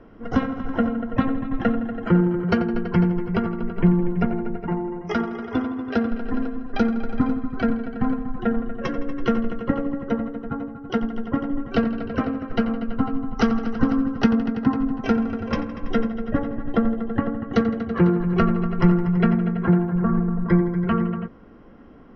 lacky box 1
Recorded from a little 'lacky box' I made from a cardboard box and a few elastic bands.
elastic, home-made, riff, toys